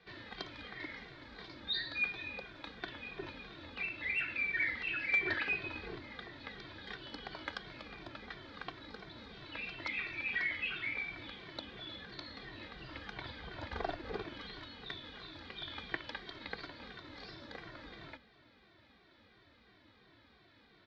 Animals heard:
Iiwi, Red-billed Leiothrix